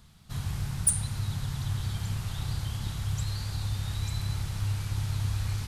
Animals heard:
Eastern Wood-Pewee, Ovenbird, Warbling Vireo